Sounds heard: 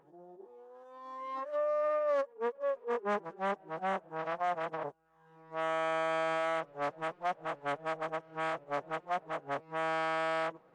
brass instrument, musical instrument, music